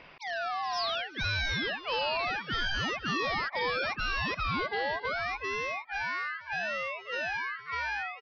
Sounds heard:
animal